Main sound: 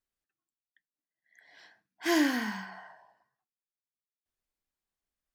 sigh